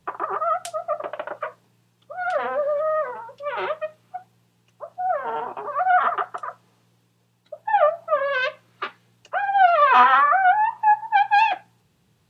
Dolphin Song 1
I accientally discovered this sound when I was erasing a whiteboard with my finger. I immediately hooked up my SM-57 and ran my finger over the whiteboard at various speeds for a couple minutes to get the sound we have here. I didn't add any reverb or other effects to the sound so people could do there own thing with it, so it's a little dry right now. But it'll dress up nicely I think.
ambient, dolphin, environment, r2-d2, r2d2, space, squeak, squeal, synth, texture, whale